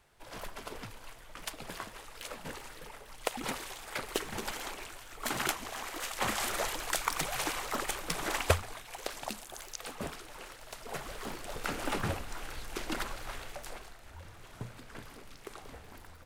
-Swimming and paddling in pool, left-to-right